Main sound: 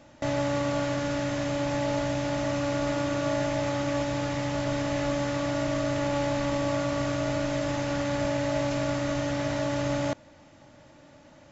fan